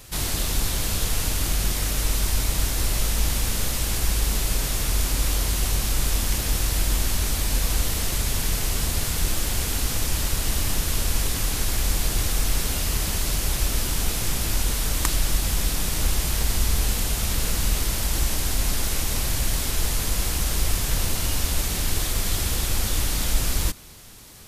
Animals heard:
Ovenbird